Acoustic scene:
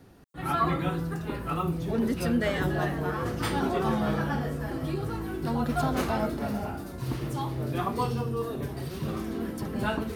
crowded indoor